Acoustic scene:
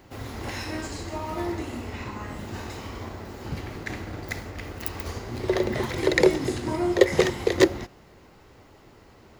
cafe